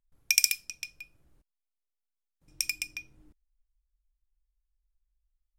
Clay bell sounds.